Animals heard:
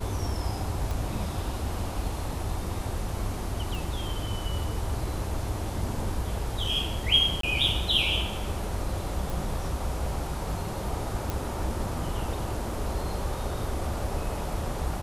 Baltimore Oriole, Red-winged Blackbird, Scarlet Tanager